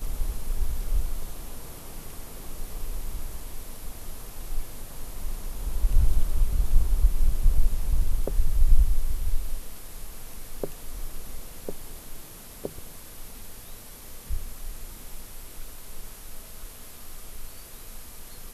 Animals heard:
Hawaii Amakihi